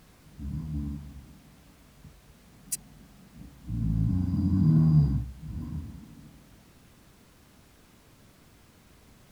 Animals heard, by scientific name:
Leptophyes albovittata